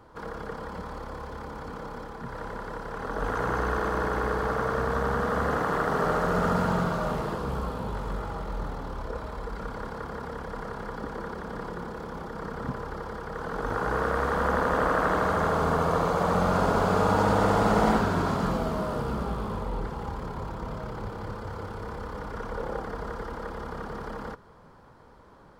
BMW 640D Gran Coupe engine reverse mono
This ambient sound effect was recorded with high quality sound equipment and comes from a sound library called BMW F12 640D Gran Coupe which is pack of 119 high quality audio files with a total length of 179 minutes. In this library you'll find various engine sounds recorded onboard and from exterior perspectives, along with foley and other sound effects.